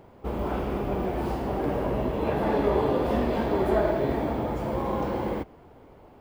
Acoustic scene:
subway station